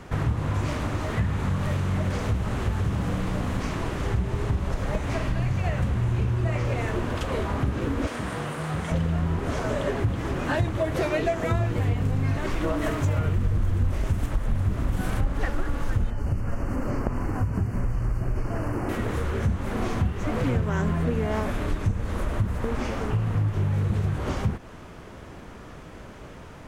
A walk through the Portobello Road street market in London, summer, 2004. Lots of crowd noise, a street vendor at the beginning ("'ave a look!"), a train passing overhead in the middle of the clip, and a number of people talking as they passed me. Many of them were talking Russian, for some reason. Music from a vendor's boom box in the background of the last half.